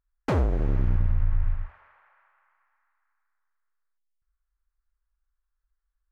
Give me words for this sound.
Heaviest Motherfucking Kick
I made this Gabber-esque kick in my free time, spent a lot of time adjusting it to make it the heaviest as possible.
bass, distorted, extreme, gabber, gritty, hard, hardcore, hardstyle, heavy, intense, kick, raw